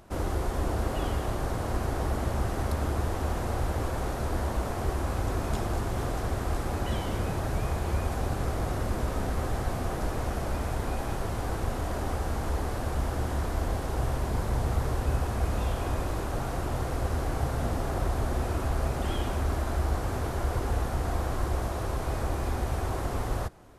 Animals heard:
Yellow-bellied Sapsucker